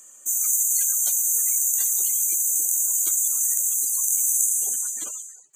stereo recording of flushing toilet, in my house